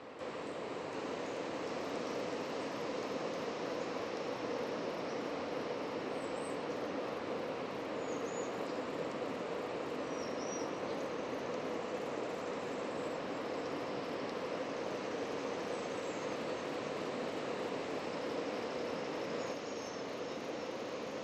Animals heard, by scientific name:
Metrioptera brachyptera